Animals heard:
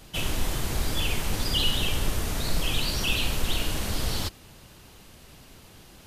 Ovenbird, Red-eyed Vireo